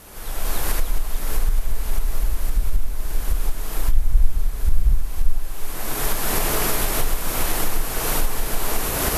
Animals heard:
American Pipit